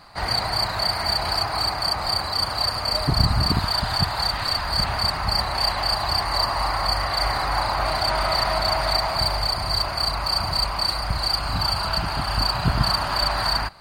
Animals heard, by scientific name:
Gryllus campestris